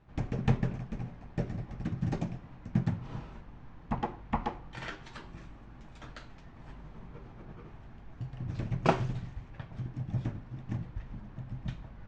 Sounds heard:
keyboard typing